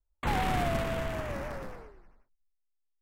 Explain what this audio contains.
SFX Explosion 10
retro video-game 8-bit explosion
video-game, explosion, 8-bit, retro